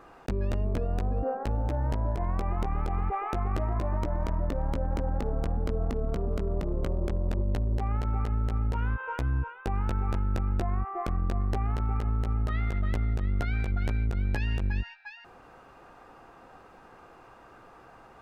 Funky Synth Music Loop at 128 BPM Key of E. From an original composition.
Synth, Drums, Bass, Loop, BPM, Funky, 128, Music